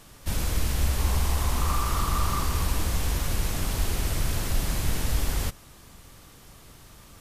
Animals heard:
Hairy Woodpecker